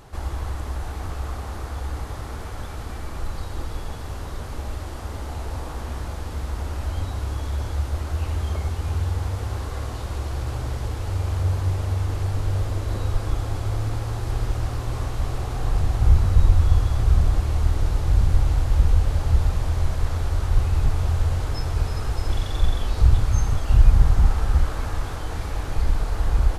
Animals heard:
Black-capped Chickadee, Song Sparrow